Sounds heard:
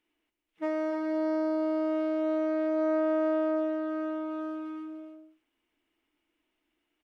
wind instrument and woodwind instrument, musical instrument, music